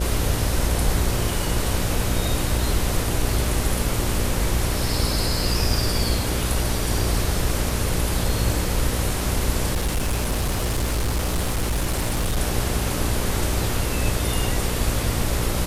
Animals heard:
Hermit Thrush, Orange-crowned Warbler